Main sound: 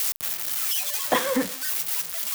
cough